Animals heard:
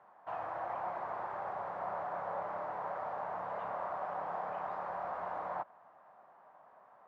Gray Catbird